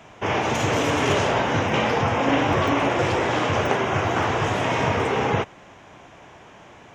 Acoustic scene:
subway station